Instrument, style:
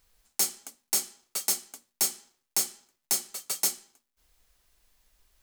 drum kit, hiphop